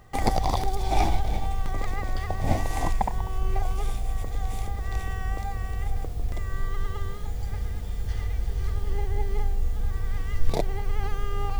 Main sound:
mosquito